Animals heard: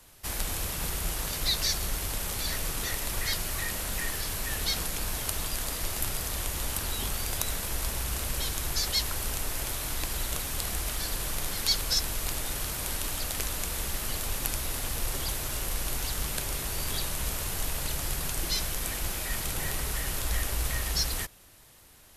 Erckel's Francolin, Hawaii Amakihi, House Finch